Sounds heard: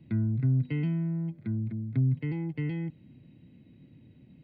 electric guitar, guitar, plucked string instrument, musical instrument, music